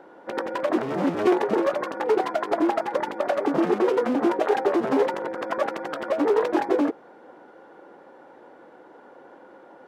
Biomechanic emotion
A rhythmic sample with an emotional feel. Sample generated via computer synthesis.
Engine, Loop, Mechanical, Percussive, Repetition, Sequence